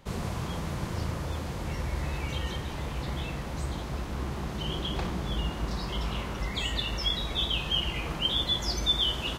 more than 5 minutes of calm suburban environment with traffic background, wind in the trees, birds, city train, ambulance siren and aircraft.